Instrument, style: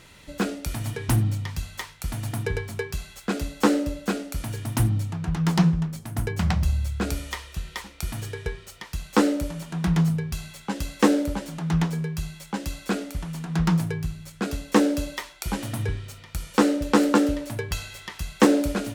drum kit, latin